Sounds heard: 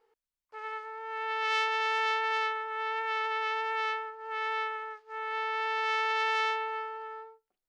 trumpet, brass instrument, musical instrument, music